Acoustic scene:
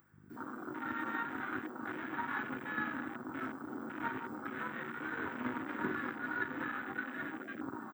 park